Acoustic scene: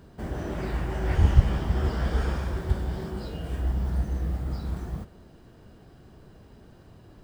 residential area